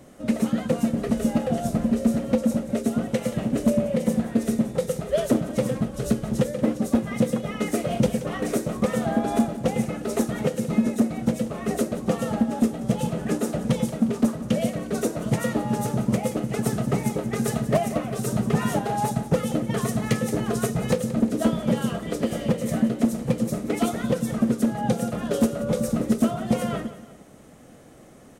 Garifuna Drummers 1
Garifuna Drumming 1, Placencia, Belize
African, Belize, Caribbean, Chumba, conga, Cross-rhythm, djembe, drumming, drums, field-recording, Garifuna, hunguhungu, indigenous, loop, music, Paranda, percussion, polyrhythm, primero, Punta, rhythm, rhythmic, Segunda, sisera, syncopation, trance, tribal